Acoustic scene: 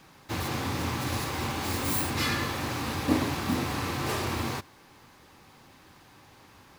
restaurant